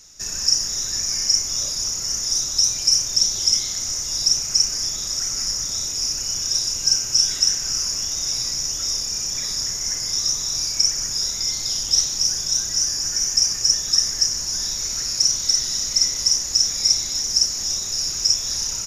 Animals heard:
Collared Trogon, Dusky-capped Greenlet, Hauxwell's Thrush, Thrush-like Wren, Undulated Tinamou, Wing-barred Piprites